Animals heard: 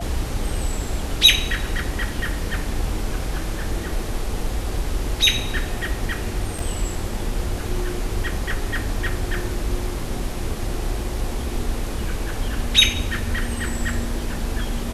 American Robin